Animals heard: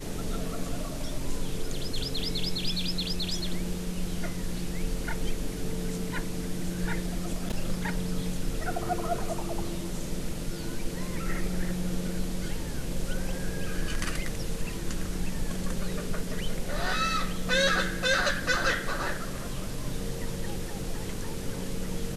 Chinese Hwamei, Erckel's Francolin, Hawaii Amakihi, Wild Turkey